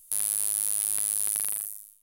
Basic impulse wave 2 G#2
This sample is part of the "Basic impulse wave 2" sample pack. It is a
multisample to import into your favourite sampler. It is a basic
impulse waveform with some strange aliasing effects in the higher
frequencies. There is a high pass filter on the sound, so there is not
much low frequency content. In the sample pack there are 16 samples
evenly spread across 5 octaves (C1 till C6). The note in the sample
name (C, E or G#) does indicate the pitch of the sound. The sound was
created with a Theremin emulation ensemble from the user library of Reaktor. After that normalising and fades were applied within Cubase SX.
multisample, reaktor, basic-waveform, impulse